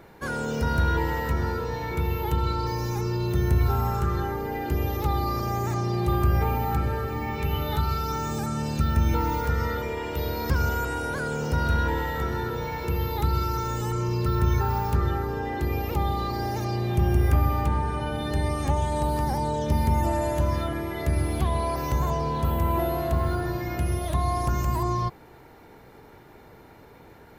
The Nightwalker
This one fades to silence at the end but you can still cut it and make it loopable.
For "derivatives" (in which we've used other people's sounds) find the links to check the original author's license.
epic, energy, Journey, motivational, uplifting, mystery, Challenge, Dynamic, travel, Quest, film, Pursuit, pounding, dramatic, game, adventure, bgm, Heroic, Powerful, action, Cinematic, suspense, Thrilling, fighting, battle, combat, boss